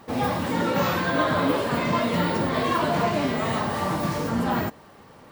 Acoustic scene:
crowded indoor